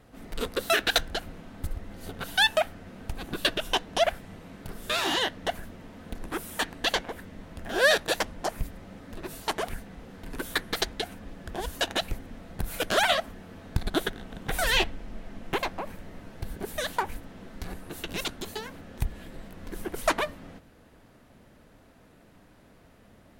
Rubber Squeak!
Sliding my hand across a rubber surface to create squeaking. Recorded using an AKG Perception 120 in my home studio.
rubber, slipping, squeaking, slide, slip, squeak